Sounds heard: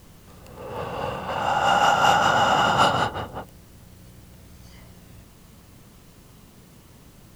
breathing, respiratory sounds